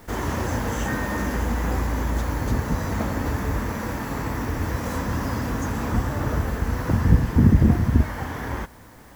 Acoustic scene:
street